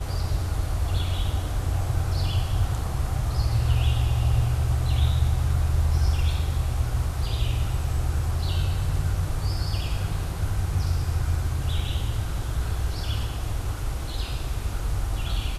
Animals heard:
Red-eyed Vireo